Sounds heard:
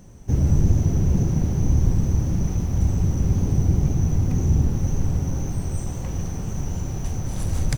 thunder, thunderstorm